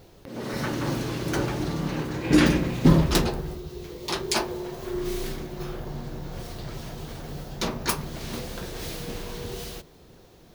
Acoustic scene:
elevator